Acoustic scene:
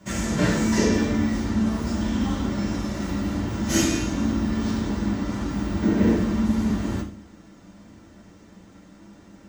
cafe